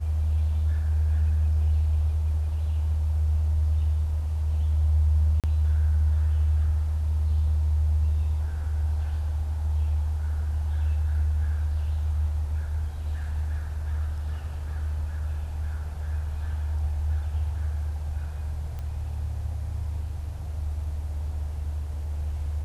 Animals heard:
American Crow